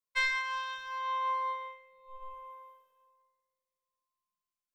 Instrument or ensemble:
psaltery